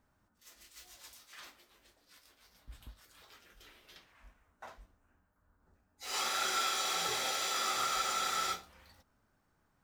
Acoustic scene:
restroom